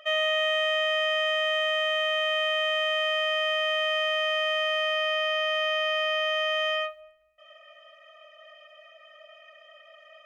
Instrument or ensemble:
alto saxophone